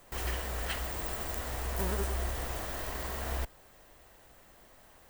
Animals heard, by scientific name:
Phaneroptera falcata